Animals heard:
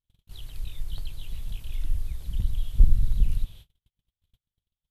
Eurasian Skylark